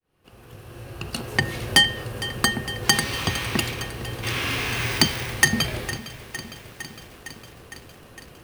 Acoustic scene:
restaurant